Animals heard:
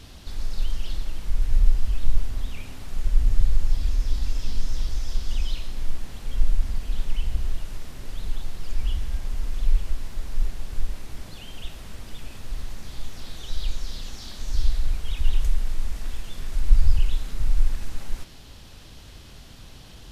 Ovenbird, Red-eyed Vireo